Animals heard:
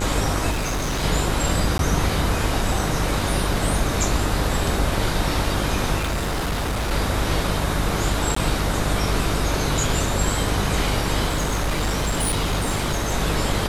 Steely-vented Hummingbird